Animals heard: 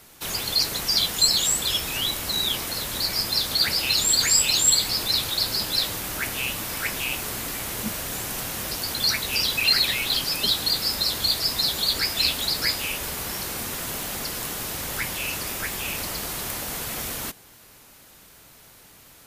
Red-cheeked Cordonbleu, Red-faced Crombec, Slate-colored Boubou